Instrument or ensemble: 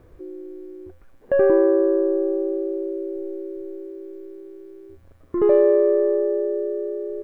electric guitar